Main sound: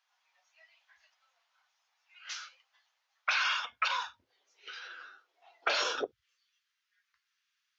cough